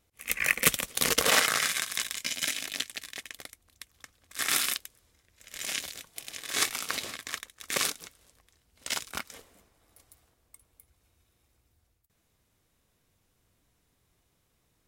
Not just a crush/crunch, but a lot of gritty movement afterward that might prove suitable for footwork in gritty conditions, as with wet, fine-gravel on hard pavement, or some such. It's actually egg-shells on tile. See the pack description for general background.
bug, crack, crackle, crunch, crush, eggshell, egg-shells, grind, grit, quash, smash, smush, squash, squish